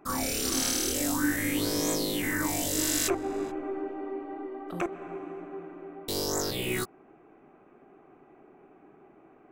dirty synthesizer arabic-scale melody. cheers :)
melody, 140bpm, drums, wobble, delay, dubstep, dirty, pad, phaser, atmospheric, loop, synthesizer, arabic, reverb